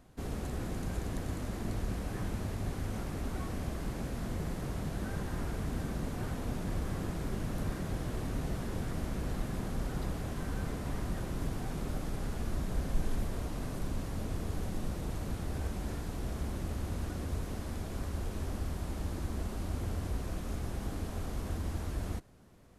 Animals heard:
Canada Goose